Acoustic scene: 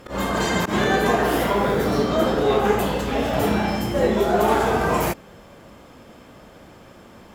cafe